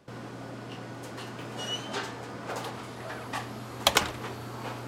back door open and close
This is a recording of the back door at the Folsom St. Coffee Co. in Boulder, Colorado. The door opens and then closes, repeatedly.
coffee, door, shop